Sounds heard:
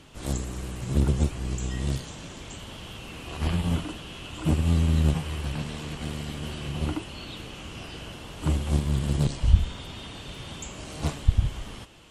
bird vocalization and bird call and bird song, bird, wild animals, animal